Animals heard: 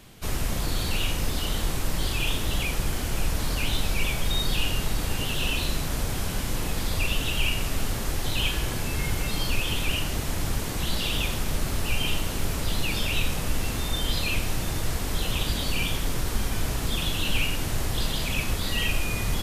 Blue Jay, Hermit Thrush, Red-eyed Vireo